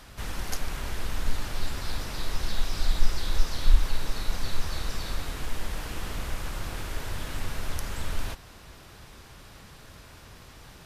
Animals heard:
Ovenbird